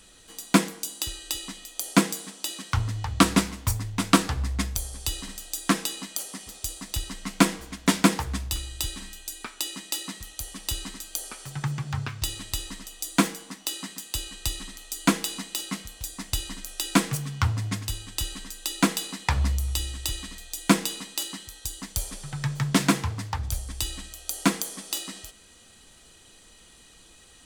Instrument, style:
drum kit, afrocuban